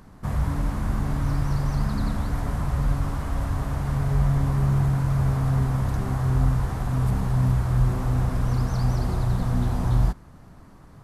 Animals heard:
Yellow Warbler